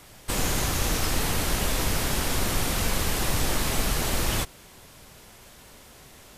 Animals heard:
Golden-crowned Kinglet, Western Tanager